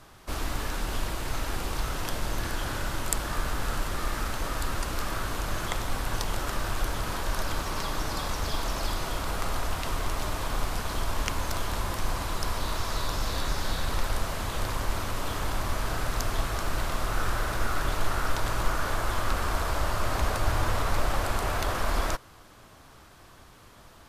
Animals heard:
American Crow, Ovenbird